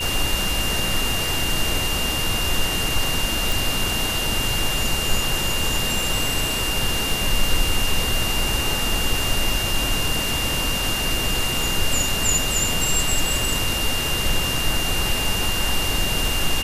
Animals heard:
Golden-crowned Kinglet